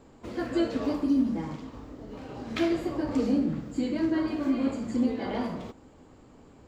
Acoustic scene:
cafe